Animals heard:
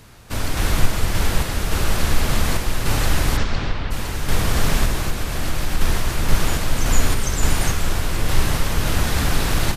Blackburnian Warbler